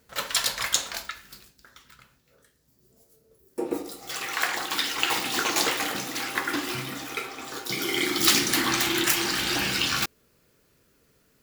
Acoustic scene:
restroom